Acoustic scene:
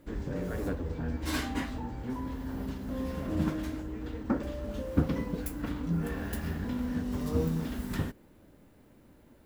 restaurant